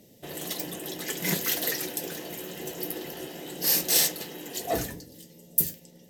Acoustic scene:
restroom